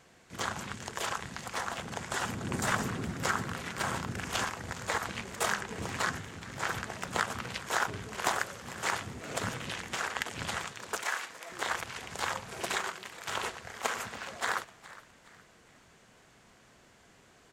Footsteps on rocky surface